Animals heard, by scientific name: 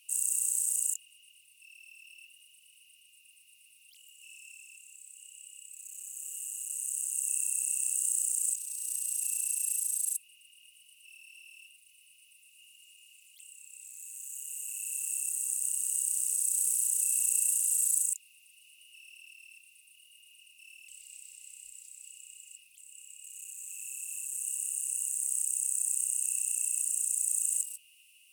Tettigonia caudata